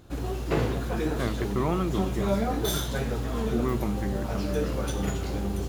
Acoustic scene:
crowded indoor